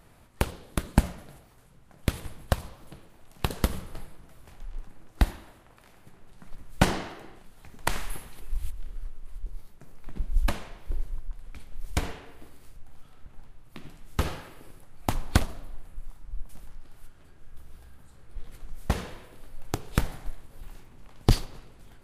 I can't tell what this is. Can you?
boxing with bag
Boxing with training bag in gym. this is a solo boxer practicing in a large room recorded with a zoom H4n used as you want.